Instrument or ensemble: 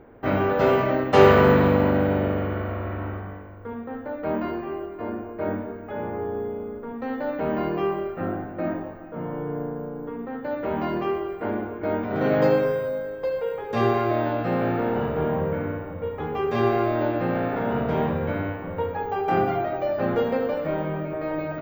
solo piano